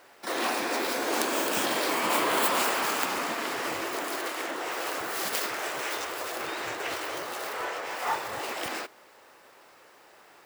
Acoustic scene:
residential area